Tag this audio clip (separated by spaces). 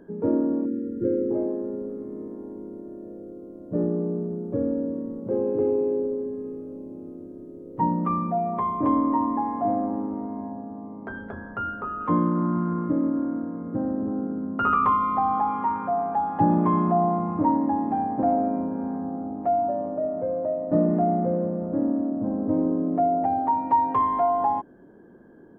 Ambiance Piano Soundtrack